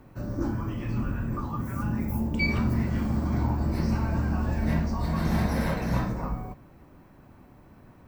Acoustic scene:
elevator